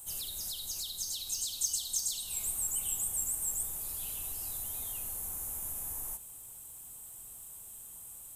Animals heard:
Black-and-white Warbler, Ovenbird, Red-eyed Vireo, Scarlet Tanager, Veery